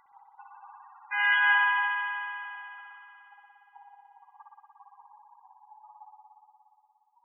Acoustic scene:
street